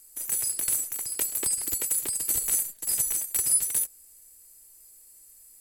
Composite several recordings of large coins (silver dollars, Ike dollars, 50 cent pieces) dropped on a carpet from about 25cm. The aim was to make it sound like lots of money was falling out of a secret compartment - much like a slot machine.